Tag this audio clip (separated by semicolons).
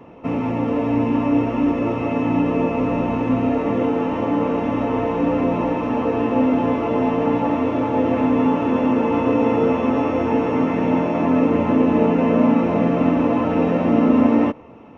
divine; dream; drone; evolving; experimental; multisample; pad; soundscape; sweet